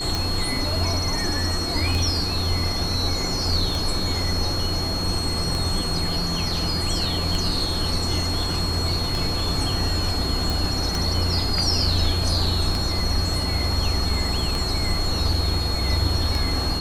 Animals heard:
Rufous-collared Sparrow, Yellow-faced Grassquit